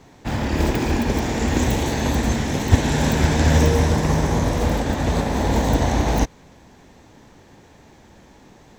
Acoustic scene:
street